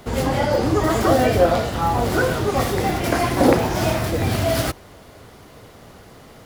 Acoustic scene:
crowded indoor